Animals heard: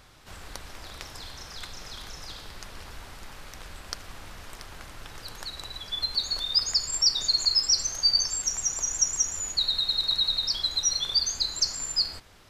Ovenbird, Winter Wren